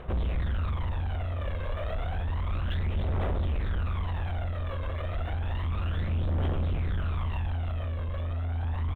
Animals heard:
Red-winged Blackbird